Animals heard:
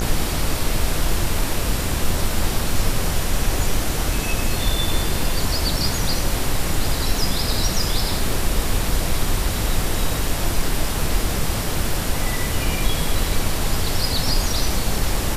Common Yellowthroat, Hermit Thrush, Magnolia Warbler, White-throated Sparrow